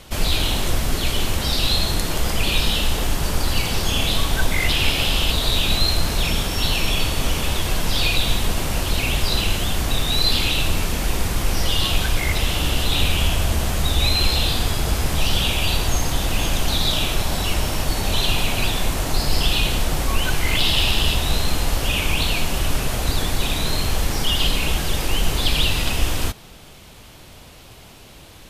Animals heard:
Black-throated Green Warbler, Eastern Wood pewee, Red-eyed Vireo, Red-winged Blackbird, Song Sparrow